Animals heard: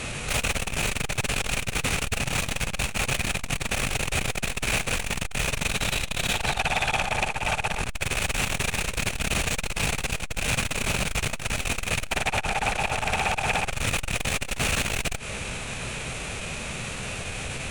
Hermit Warbler